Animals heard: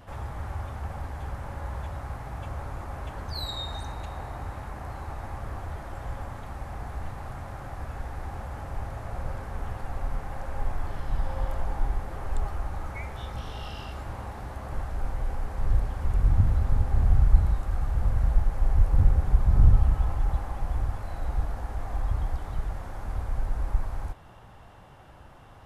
Red-winged Blackbird